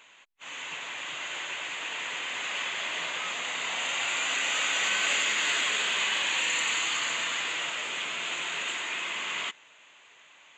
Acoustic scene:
street